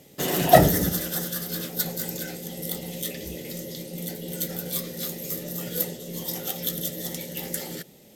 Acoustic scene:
restroom